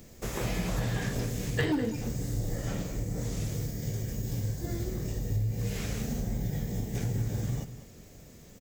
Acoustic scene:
elevator